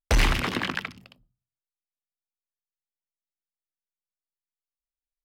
Rock destroy
A sound of a rock breaking appart
break, crack, explode, rock